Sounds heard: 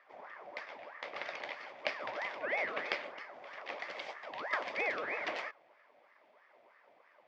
keyboard typing, phone ringing